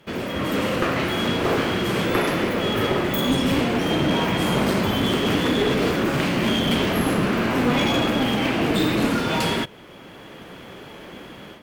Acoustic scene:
subway station